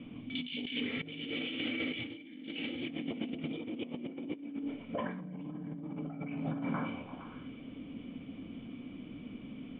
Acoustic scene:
restroom